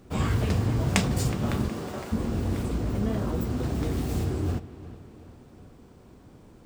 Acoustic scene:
subway